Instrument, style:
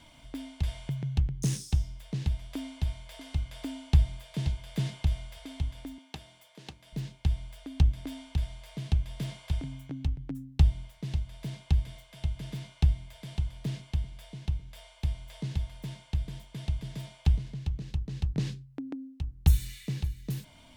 drum kit, afrocuban